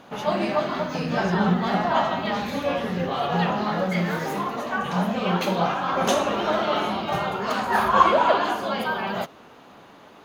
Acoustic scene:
crowded indoor